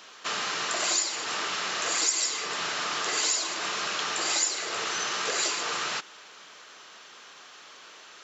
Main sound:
slide rail